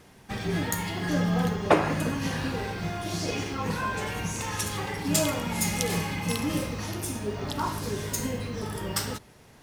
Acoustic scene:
restaurant